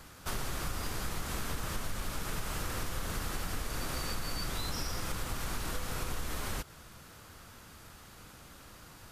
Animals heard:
Black-throated Green Warbler, Mourning Dove